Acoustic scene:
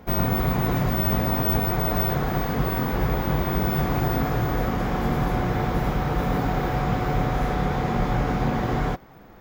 elevator